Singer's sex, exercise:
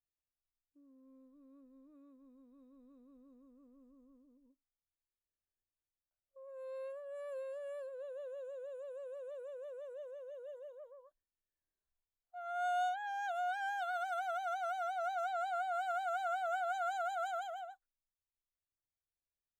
female, long tones